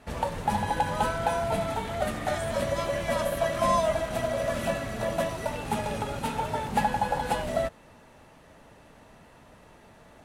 evangelicos 01 - hay poder (cancion)
Evangelicos cantando y proclamando en Plaza de Armas, Santiago de Chile, 6 de Julio 2011.
Gospel singers in Plaza de Armas, Santiago of Chile.